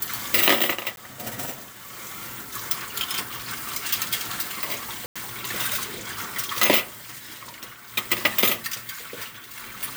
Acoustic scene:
kitchen